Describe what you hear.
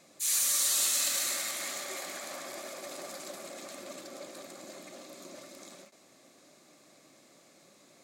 cooling down hot saucepan with water
Cooling down a hot metal saucepan with tap water. Sound recorded with the Mini Capsule Microphone attached to an iPhone.
cool, cracking, down, kitchen, metal, pouring, saucepan, water